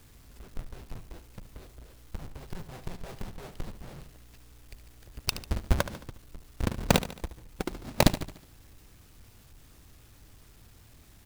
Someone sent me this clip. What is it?
touching a paper cup